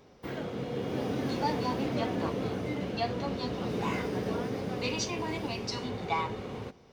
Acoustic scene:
subway